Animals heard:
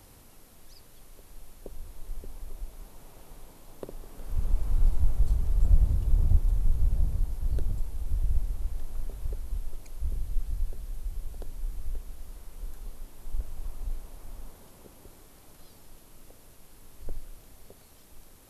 Hawaii Amakihi